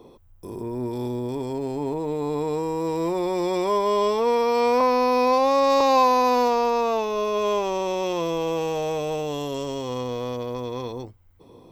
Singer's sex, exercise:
male, scales